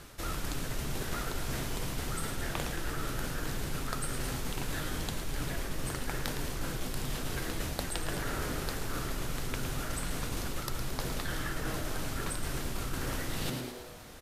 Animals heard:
American Crow, Red-winged Blackbird